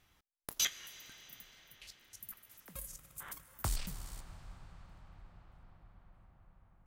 A collection of heavily processed drums (mangled, reverb, hi-contoured)
drums, dub, reverb-experiments